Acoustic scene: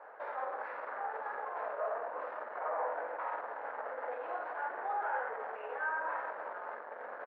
cafe